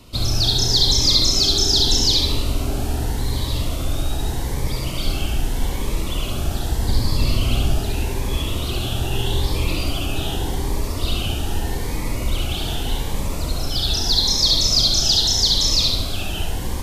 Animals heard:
Eastern Wood pewee, Ovenbird, Red-eyed Vireo, Scarlet Tanager